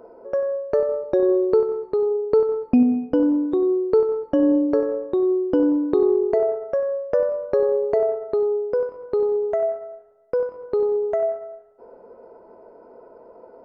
night ringtone/alarm sound
melancholic, mobile, musical-box, song, cell, ring-tone, melody, music-box, cute, telephone, musical, cellphone, loop, night, ambient, musicbox, music, alert, dream, ringtone, sample, tune, simple, ring, dreamlike, android, sad, easy, phone, bgm